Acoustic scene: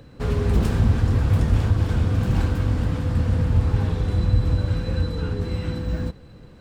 bus